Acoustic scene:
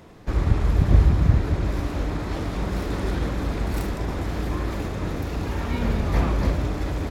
residential area